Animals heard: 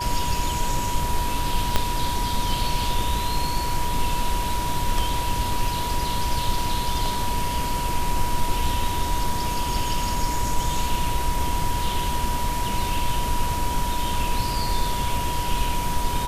Blackburnian Warbler, Eastern Wood pewee, Ovenbird, Red-eyed Vireo